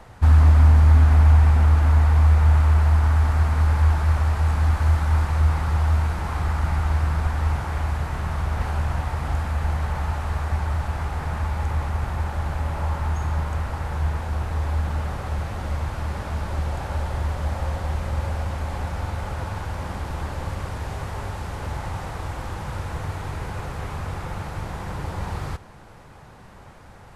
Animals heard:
unidentified bird